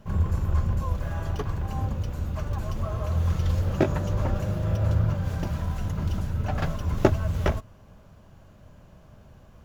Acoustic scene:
car